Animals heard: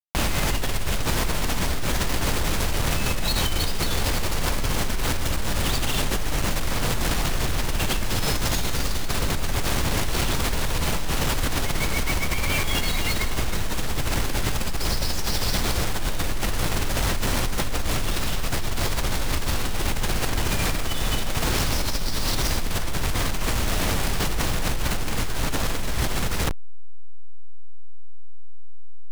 Chestnut-sided Warbler, Hermit Thrush, Ovenbird, Pileated Woodpecker, Red-eyed Vireo